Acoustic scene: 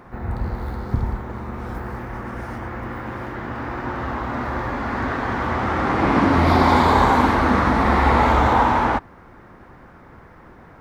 street